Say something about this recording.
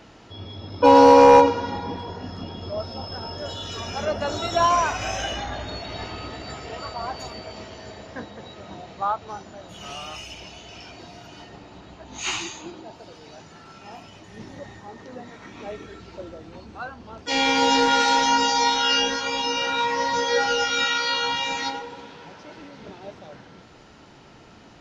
train sound with crowd
took this sound from a Railway Crossing Junction using a mobile phone
crowd, field-recording, people, train